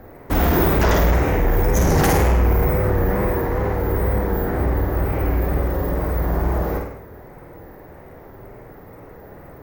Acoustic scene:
elevator